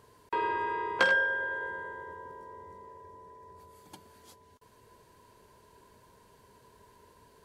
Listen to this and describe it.
horror sound
A sound I created with a piano
ambience, creepy, demon, devil, drama, eerie, evil, fear, fearful, ghost, ghostly, gothic, Halloween, haunted, hell, horror, nightmare, paranormal, phantom, scary, sign, sinister, spooky, thriller